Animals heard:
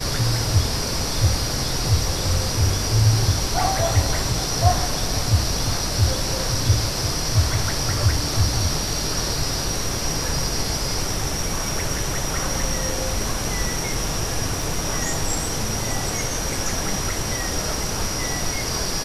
Andean Emerald, Yellow-backed Oriole